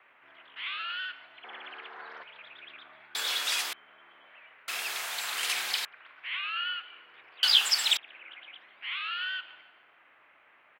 2012-04-29 spotted towhee
I went to record at a wildlife refuge today and I expected it to be quiet but unfortunately a huge train would pass every few minutes and also airplanes were constantly flying around. But in any case at one point this spotted-towhee came close to the mics and with a highpass filter it became an ok recording. He made two types of sounds, which was nice of him to share.
Recorded with a pair of AT4021 mics into a modified Marantz PMD661 and edited with Reason.